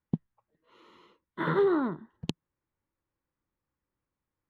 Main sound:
throat clearing